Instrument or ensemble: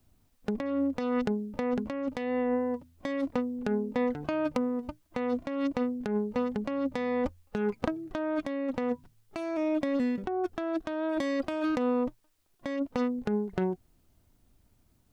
acoustic guitar